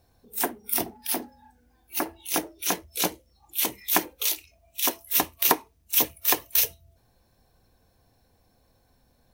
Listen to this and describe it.
Cắt Hành Lá
Sound cut onion leaf use knife. Record use Sharp smart phone AndiodOne. 2020.01.29 09:30.
onion, knife